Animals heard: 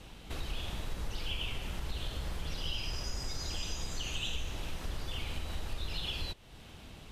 Black-and-white Warbler, Black-throated Blue Warbler, Dark-eyed Junco, Red-eyed Vireo